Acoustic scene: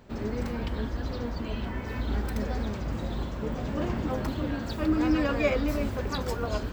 park